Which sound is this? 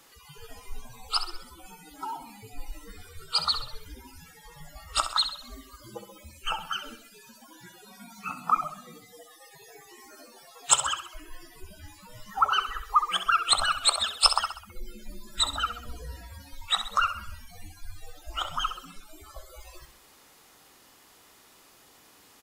toy squeak
these came from a small rubber ducky